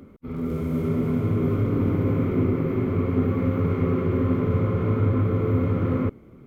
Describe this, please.
Lala short Synth Vocal Dark Chant Mystery Fantasy Loop 20200625 01
short Synth Vocal Dark Chant Mystery Fantasy Loop
Edited: Adobe + FXs + Mastered
Chant, Dark, Fantasy, Loop, Mystery, Synth, Vocal, abstract, effect, freaky, future, fx, lo-fi, noise, sci-fi, sfx, short, sound, sound-design, sounddesign, soundeffect, strange